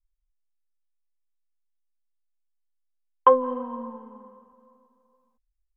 Synth Bend, 110 BPM